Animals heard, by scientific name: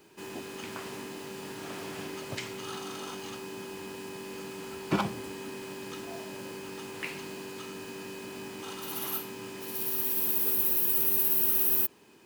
Poecilimon sanctipauli